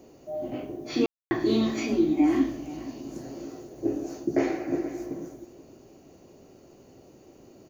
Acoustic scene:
elevator